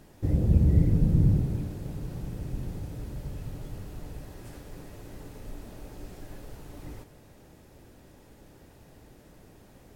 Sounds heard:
thunder, rain, water, thunderstorm